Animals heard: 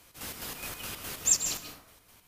Speckled Mousebird